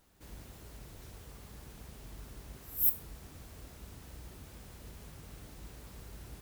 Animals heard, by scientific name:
Poecilimon affinis